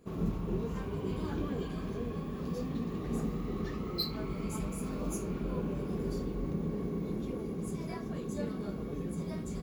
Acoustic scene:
subway